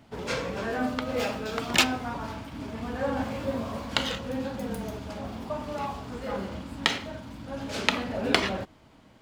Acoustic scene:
crowded indoor